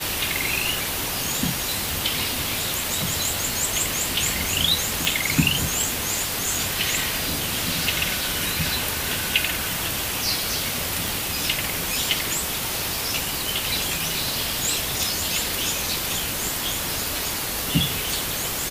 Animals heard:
Red-cheeked Cordonbleu, White-browed Robin-Chat